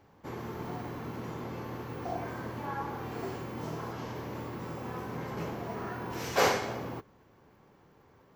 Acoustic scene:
cafe